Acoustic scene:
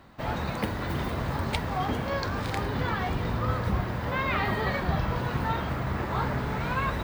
residential area